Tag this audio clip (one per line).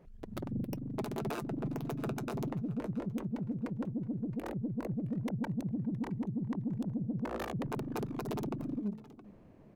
benjolin
electronic
synth
circuit
noise
sound
analog
hardware